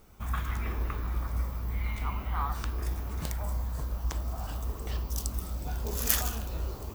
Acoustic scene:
park